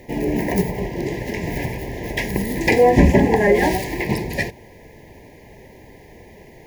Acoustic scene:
crowded indoor